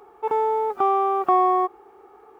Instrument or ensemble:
electric guitar